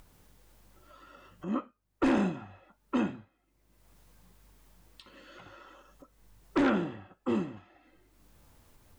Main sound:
throat clearing